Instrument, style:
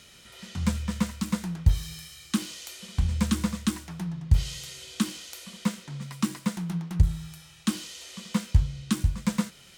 drum kit, rock